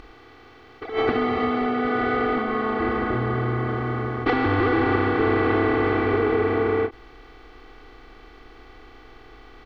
Abstract Guitar
An emulation of an electric guitar synthesized in u-he's modular synthesizer Zebra, recorded live to disk and edited in BIAS Peak.
electric, rock, Zebra, metal, blues, guitar, synthesized, psychedelic